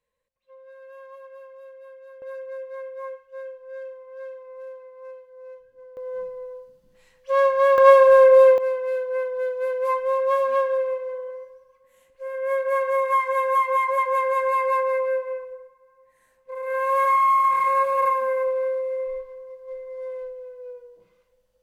Flute Play C - 07
Recording of a Flute improvising with the note C
Acoustic, Flute, Instruments